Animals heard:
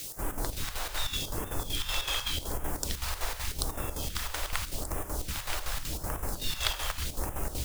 Black-throated Green Warbler, Blue Jay, Eastern Wood pewee, Rose-breasted Grosbeak